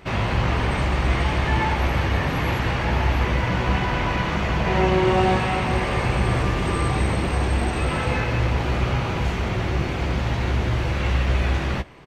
Calle trafico
sonidos de muchos coches y claxons. sounds of several cars and horns
big, Calle, con, fico, grande, hour, rush, street, tr